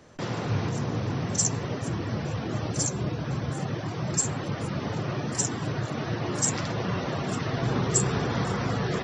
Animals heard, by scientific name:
Eupholidoptera schmidti